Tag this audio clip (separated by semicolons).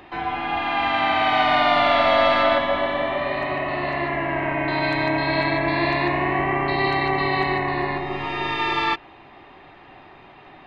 ambient; analog; electronic; scary